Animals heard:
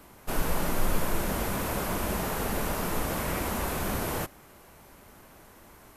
Clark's Nutcracker